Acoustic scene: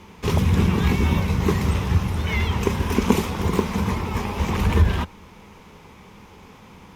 park